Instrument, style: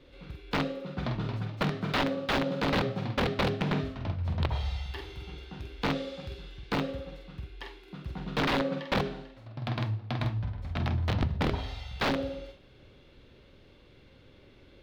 drum kit, rock